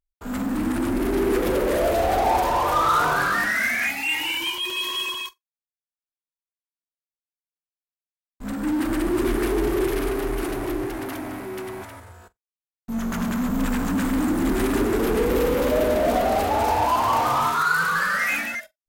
Riser particles x2 HZA 07-03-2019
Rising particles sound, abstract
abstract, effect, efx, fx, granular, particles, rise, riser, sfx, sound-effect